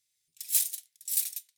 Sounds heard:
cutlery and silverware, domestic sounds and home sounds